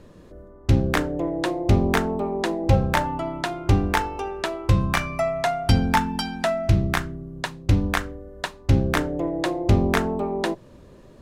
Es una cancion realizado con instrumentos virtuales gratuitos.
It is a song made with free virtual instruments.
alegria, intro, song, video